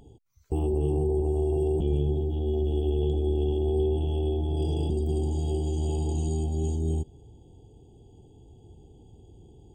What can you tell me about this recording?
Deep voice 01
Recorded a monks chanting myself and edited on audition
Buddha, Buddhism, chant, Deep, mantra, meditation, monastery, monk, monks, Singing, Thorat, Voice